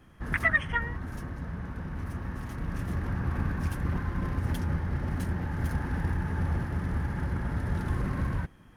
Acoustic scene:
car